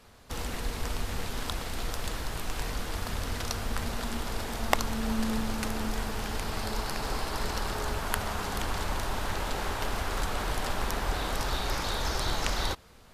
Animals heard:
Ovenbird, Pine Warbler